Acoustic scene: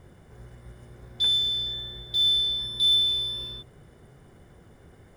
kitchen